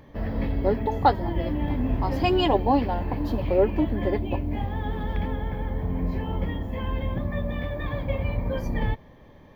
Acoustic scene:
car